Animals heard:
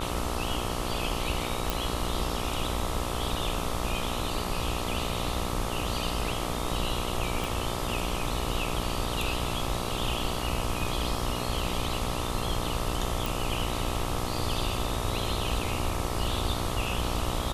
Eastern Wood-Pewee, Red-eyed Vireo